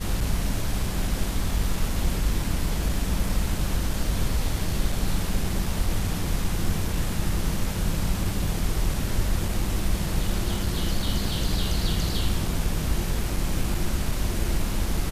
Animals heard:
Ovenbird